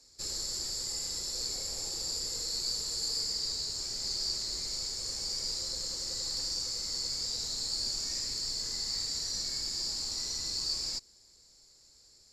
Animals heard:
Amazonian Motmot, Black-faced Antthrush, Hauxwell's Thrush